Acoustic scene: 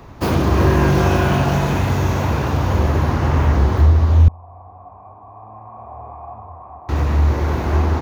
street